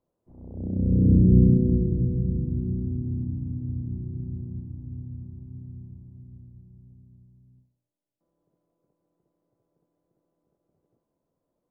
Low spacey sound
Short bass ethereal noise from an FM synth
bass, film, low, rumble, space, synth, videogame